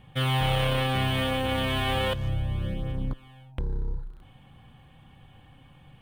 Alien Alarm: 110 BPM C2 note, strange sounding alarm. Absynth 5 sampled into Ableton, compression using PSP Compressor2 and PSP Warmer. Random presets, and very little other effects used, mostly so this sample can be re-sampled. Crazy sounds.
processed, glitch, 110, hardcore, rave, noise, electronic, dark, synth, sound, bounce, bpm, resonance, trance, acid, sci-fi, effect, dance, electro, pad, techno, glitch-hop, club, synthesizer, porn-core, atmospheric, house